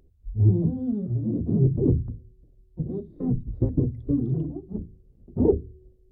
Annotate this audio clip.
Bath - Body movements underwater
Someone taking a bath - underwater recording - interior recording - Mono.
Recorded in 2003
Tascam DAT DA-P1 recorder + Senheiser MKH40 Microphone.